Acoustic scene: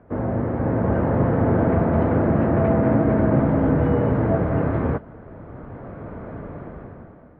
bus